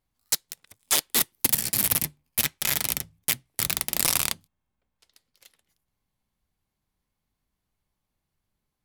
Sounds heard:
packing tape and duct tape, domestic sounds and home sounds